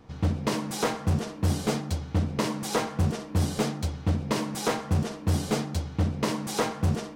beat reconstruct with vst slicex (fl studio) and soundforge 7 for edition
beat, beats, bigbeat, break, breakbeat, breaks, drum, drum-loop, drumbeat, drumloop, drumloops, drums, loop, loops, snare